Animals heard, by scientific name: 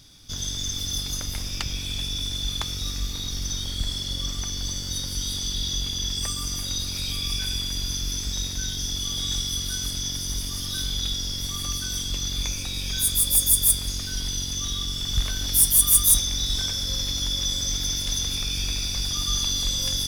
Phyllomimus inversus